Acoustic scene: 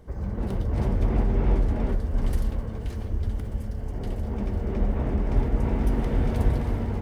bus